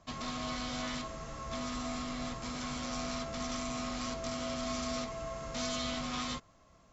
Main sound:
slide rail